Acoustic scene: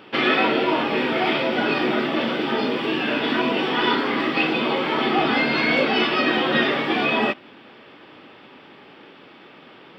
park